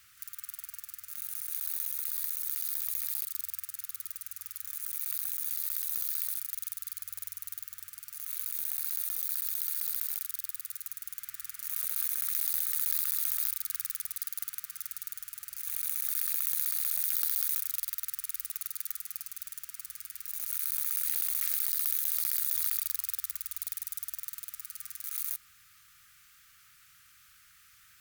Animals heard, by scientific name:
Conocephalus dorsalis